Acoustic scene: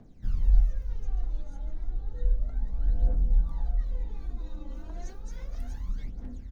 car